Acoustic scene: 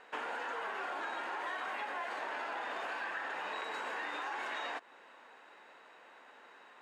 subway station